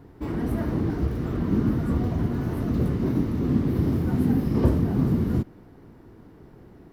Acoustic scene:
subway